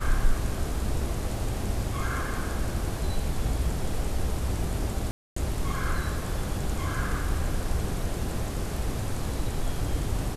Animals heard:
Black-capped Chickadee, Red-bellied Woodpecker